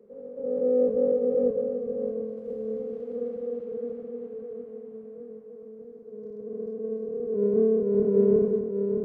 Just a creepy phone sound... as if you dialed a number and your brain was sucked into the phone world for a moment... then you woke up to line disconnect sound.
creepy, phone